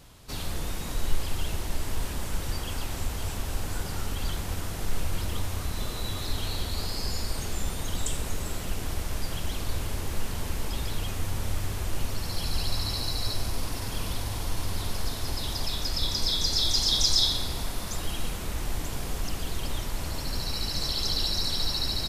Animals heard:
Black-throated Blue Warbler, Blackburnian Warbler, Eastern Wood pewee, Ovenbird, Pine Warbler, Red Squirrel, Red-eyed Vireo